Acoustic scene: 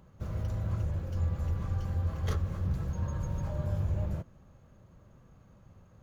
car